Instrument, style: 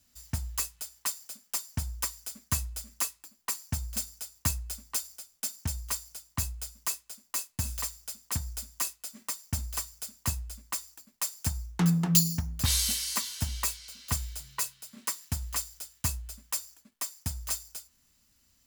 drum kit, neworleans